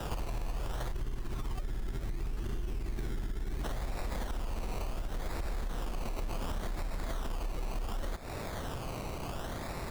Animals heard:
American Crow, Blue-headed Vireo, Hermit Thrush